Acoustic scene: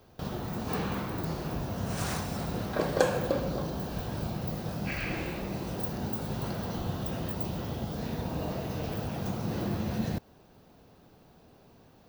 elevator